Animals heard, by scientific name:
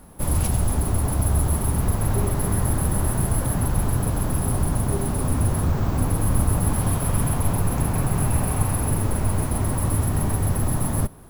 Tettigonia viridissima